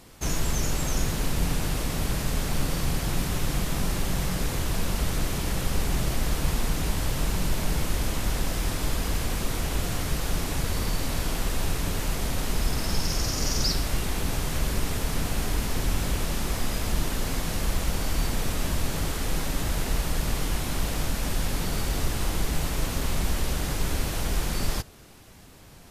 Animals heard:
Black-and-white Warbler, Northern Parula